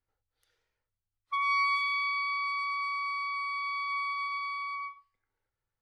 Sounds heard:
wind instrument and woodwind instrument, musical instrument, music